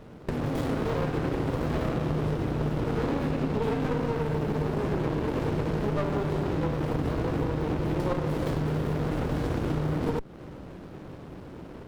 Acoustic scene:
subway station